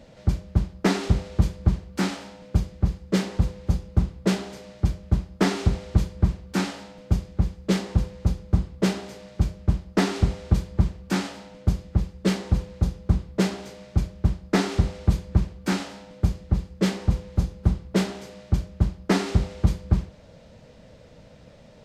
Simple drum loop I recorded with my H4N digital recorder.
drumloop, drums